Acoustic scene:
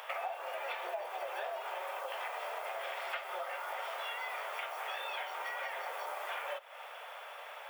park